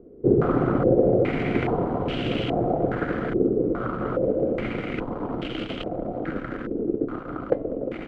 Electric Kettle
This is a recording of my kettle as It Boils water. The sounds included are the clicks of the kettle as I turn it on and it turns off as the water is boiled. Initially during the boil mainly the kettle can be heard, as the boil progresses the water boiling becomes audible.
Recorded using the XYH-6 Microphone on my ZOOM H6 aimed at the base of my kettle.
Clip Gain was used during post.